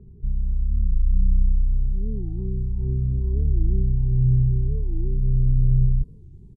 relaxation music #33
Relaxation Music for multiple purposes created by using a synthesizer and recorded with Magix studio.